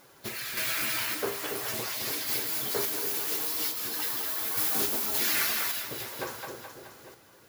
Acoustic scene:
restroom